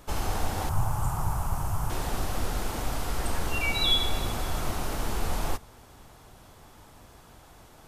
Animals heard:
Wood Thrush